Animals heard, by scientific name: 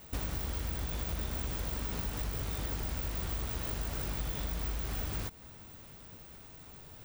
Leptophyes albovittata